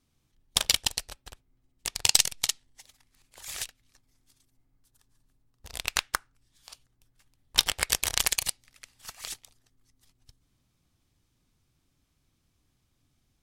Riffling a Deck of Cards, 2
riffling a deck of playing cards, plus a squeaky chair
cards, deck, playing-cards